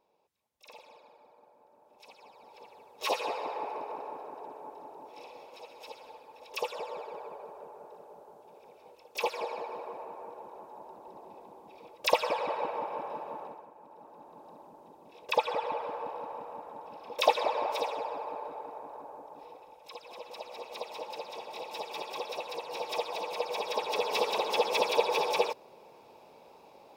zubetube2-plucking
I have an old toy called a Zube Tube which is a cardboard tube with a plastic cup in each end and a long spring stretched between the cups. When you shake the tube it makes the weirdest sounds! In this recording I am reaching through a hole in the side of the tube and plucking the spring with my finger.
tube, sci-fi, sound-effect, weird, spring